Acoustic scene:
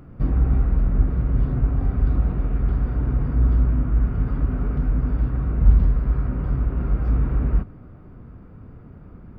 car